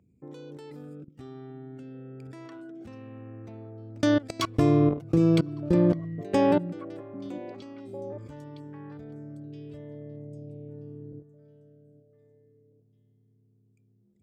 fragment of the wellknown traditional played (poorly) by yours truly on a guitar with nylon strings
guitar, nylon, strings